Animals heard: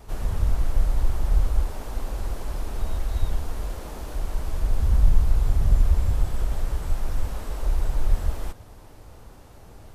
Golden-crowned Kinglet, Mountain Chickadee